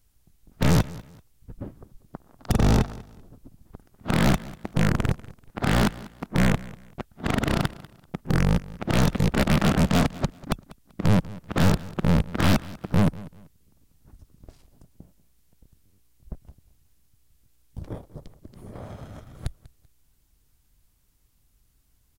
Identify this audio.
touching a paper cutter
ambient, contact-mic, perception